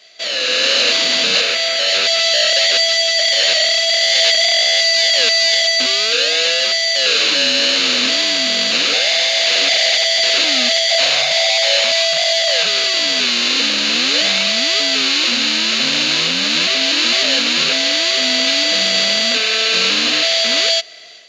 Sunshine sugar (stereo guitar feedback)
Stereo feedback from an electric guitar through a Fender 75 amplifier while playing around with a delay pedal. Originally appears in the outro of 'Sunshine sugar' off the 'Lines EP'.
delay, distortion, effect, electric-guitar, feedback, noise, sound, stereo